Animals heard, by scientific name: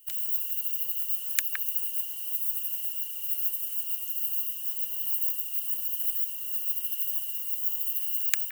Tessellana tessellata